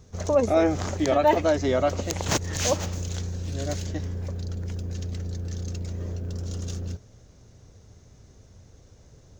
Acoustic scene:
car